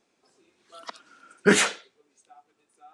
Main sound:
sneeze